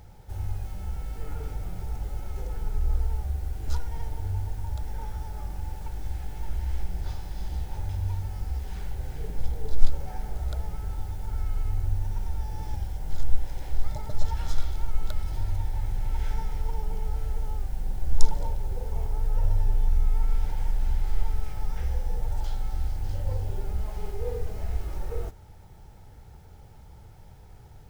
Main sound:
mosquito